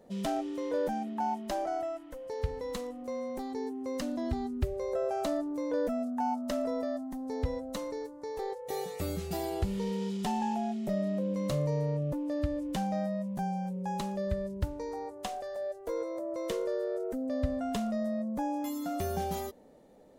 This is a 40-second loop for simple games, created in GarageBand.
digital, game, loop